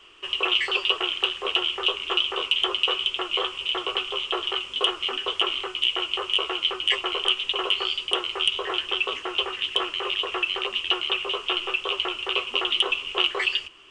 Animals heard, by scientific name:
Boana faber, Dendropsophus minutus, Sphaenorhynchus surdus